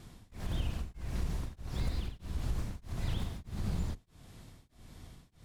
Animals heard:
Black-capped Chickadee, Red-eyed Vireo